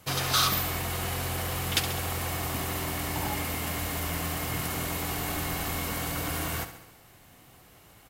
20141119 car H2nextXY
Starting car
Recording Device: Zoom H2next with xy-capsule
Location: Universität zu Köln, Humanwissenschaftliche Fakultät, Herbert-Lewin-Str.
Lat: 50.933056
Lon: 6.921389
Recorded by: Rebecca Richter and edited by: Alexej Hutter
This recording was created during the seminar "Gestaltung auditiver Medien" (WS14/15) Intermedia, Bachelor of Arts, University of Cologne.
field-recording, cologne